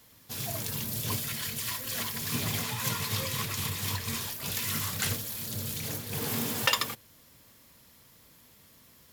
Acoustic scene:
kitchen